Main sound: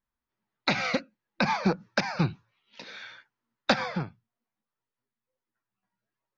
cough